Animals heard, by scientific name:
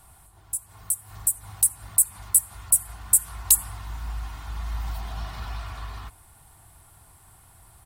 Yoyetta celis